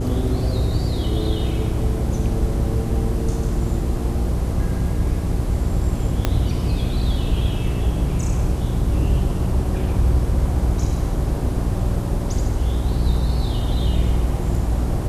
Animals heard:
Veery, Wood Thrush